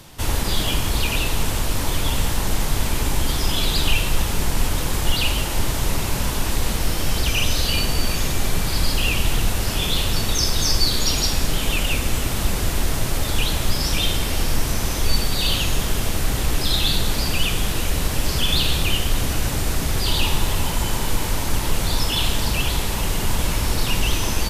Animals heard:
Black-throated Green Warbler, Indigo Bunting, Red-eyed Vireo